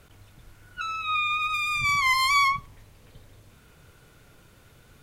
creaky door 5
A creaking wooden door (with metal hinges.) This sound is a fairly short by drawn-out high-pitched creak. Recorded in stereo using a H2n.
closing, Creak, Creaking, Creaky, Door, High-pitched, Hinges, short, Spooky, Stereo, Wooden